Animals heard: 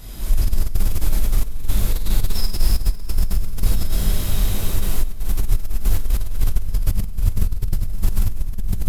Clark's Nutcracker, Rock Wren, White-crowned Sparrow, unidentified bird